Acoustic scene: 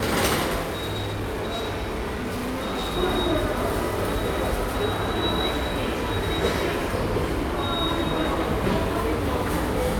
subway station